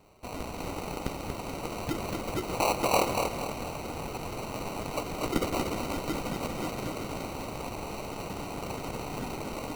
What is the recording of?
20070504.Sierra.stream.04
A stream in Sierra Morena (S Spain), bird calls in background
field-recording, nature, water